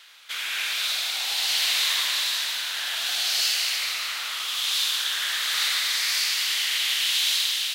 This sample is part of the "Space Drone 3" sample pack. 1minute of pure ambient space drone. Dense wind noises.
space, reaktor, drone